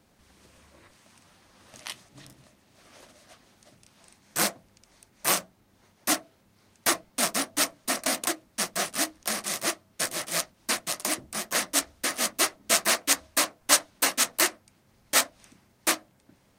Cuaderno Espiral
book, cuaderno, cumbia, Espiral